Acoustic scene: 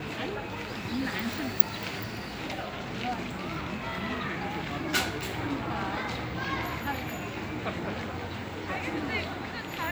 park